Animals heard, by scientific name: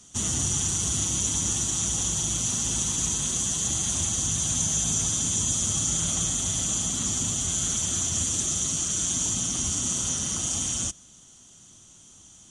Cicada barbara